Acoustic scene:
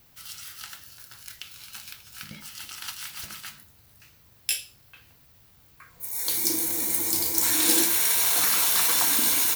restroom